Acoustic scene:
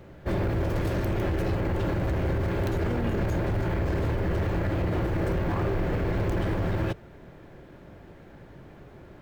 bus